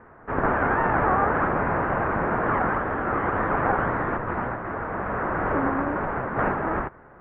Electro-magnetic interference from the Colorino Talking Color Identifier and Light Probe when held near the internal Ferrite antenna on the back right of a 13-year-old boombox near the bottom of the AM broadcast band, from 530 to 580 khz. You first hear the device inactive being brought near the radio. This gives a low buzz of stacato clicks. At about 00:23 the light probe button is briefly pushed, you hear a quick boop of the light probe with low light level combined with the beginning of the white noise of the device active. If you put your ear near it after you use it, you will hear a slight hiss from the audio amplifier carrier idling for about a minute after last use. On the AM radio this translates to white noise. At 00:26 there is a double click and a distorted voice says black. The voice is being picked up by the AM radio. 10 seconds of white noise and I press the color button again and it says black. I put something else over the color sensor and it says a few more things.